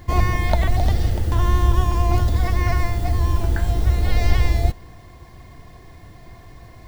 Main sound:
mosquito